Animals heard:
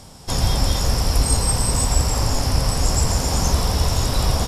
Black-capped Chickadee